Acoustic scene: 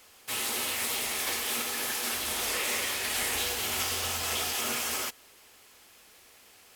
restroom